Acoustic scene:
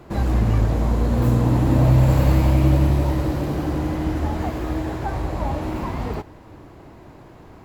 street